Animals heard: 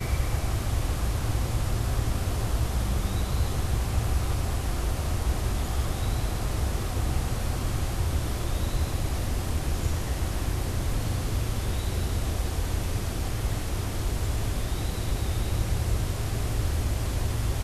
Pileated Woodpecker